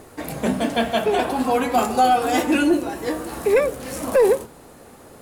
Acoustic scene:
cafe